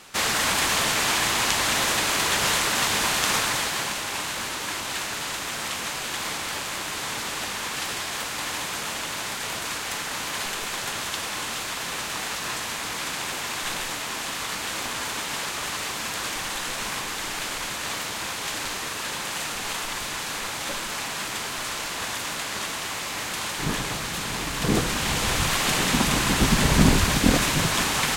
Raining and Thunder in stereo 2
Rain on tin roof with thunder.
Recorded using Zoom H5 and XYH-6 Mic
stereo, roof, tin, Raining, Thunder